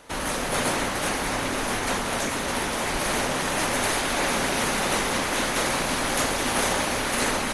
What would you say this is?
Rain sound from within of stairs with a plastic ceiling
interior, water, ambient, plastic, rain